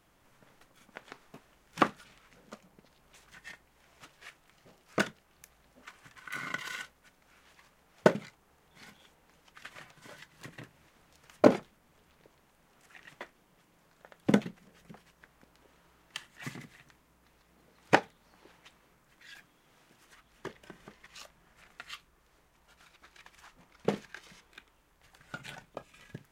A stereo field-recording of dry Spruce logs being stacked. Rode NT4 > FEL battery pre-amp > Zoom H2 line in.